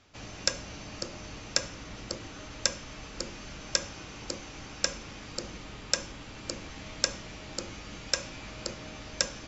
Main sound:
valve